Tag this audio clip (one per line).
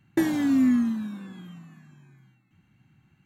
powered
machine